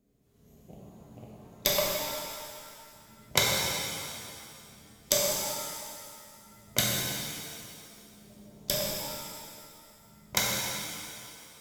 light click
switch, light, light-switch